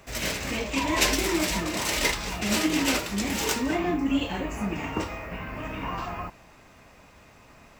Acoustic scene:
crowded indoor